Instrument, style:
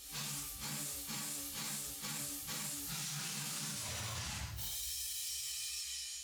drum kit, punk